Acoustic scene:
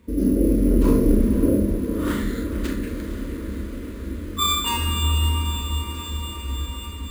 elevator